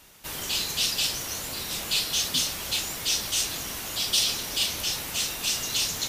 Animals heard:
Mocking Cliff-Chat